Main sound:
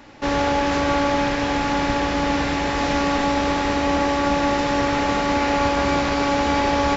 fan